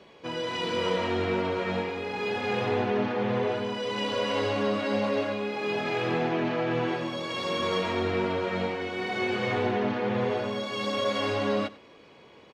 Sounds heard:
musical instrument, music